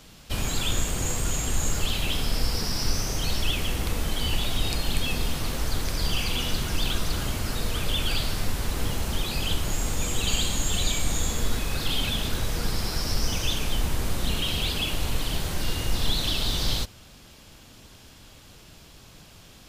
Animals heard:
Black-and-white Warbler, Black-throated Blue Warbler, Hermit Thrush, Ovenbird, Red-eyed Vireo